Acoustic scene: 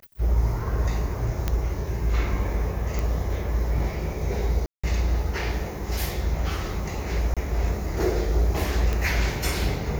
elevator